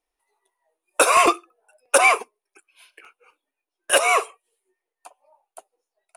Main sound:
cough